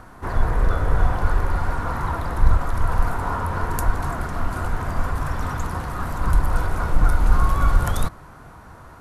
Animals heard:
Canada Goose, Northern Cardinal